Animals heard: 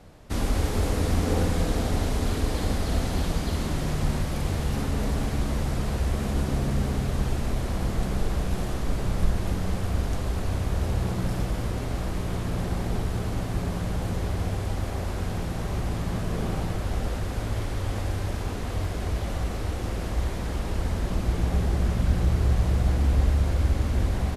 Ovenbird